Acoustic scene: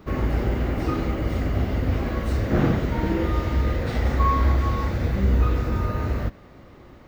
residential area